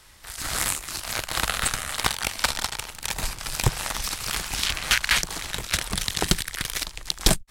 Sound of ripping flesh, made from squishing cabbage and melon.